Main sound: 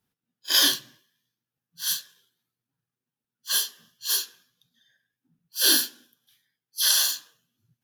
sniff